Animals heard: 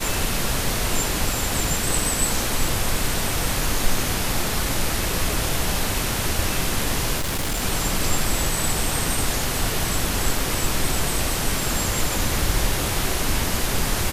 Golden-crowned Kinglet, Red-breasted Nuthatch